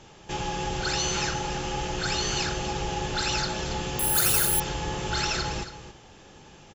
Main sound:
slide rail